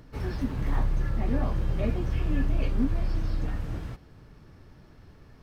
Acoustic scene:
bus